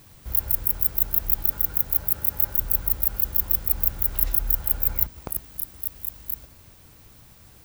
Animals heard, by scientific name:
Decticus verrucivorus